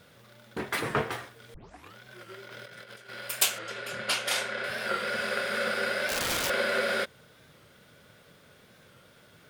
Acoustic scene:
kitchen